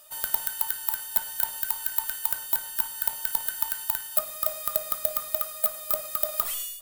Highpassed saw wave with blips. Made on an Alesis Micron.
alesis, blips, micron, synthesizer